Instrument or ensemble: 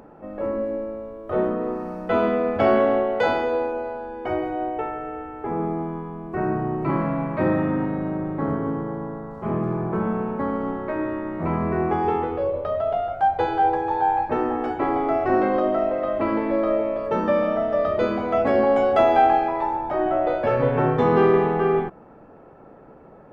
solo piano